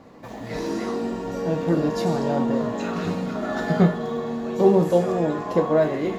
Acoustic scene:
cafe